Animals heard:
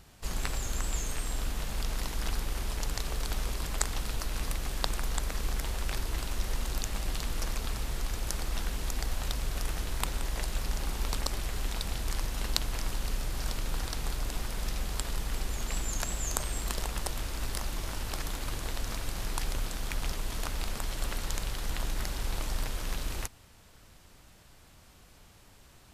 Black-and-white Warbler